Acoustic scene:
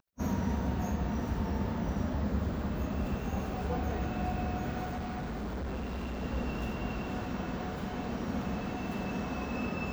subway station